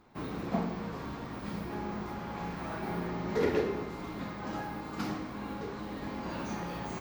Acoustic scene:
cafe